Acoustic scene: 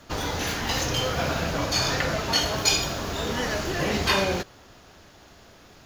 crowded indoor